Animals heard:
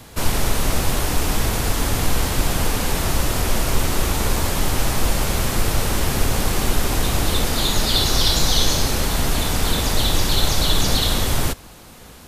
Black-throated Blue Warbler, Brown Creeper, Ovenbird